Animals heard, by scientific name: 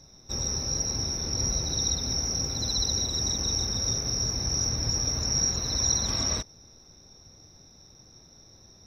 Teleogryllus emma